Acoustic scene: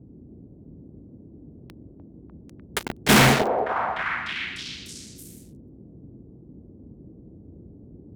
kitchen